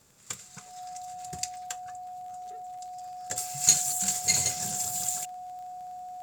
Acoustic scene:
kitchen